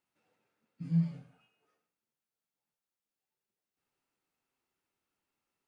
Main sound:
sigh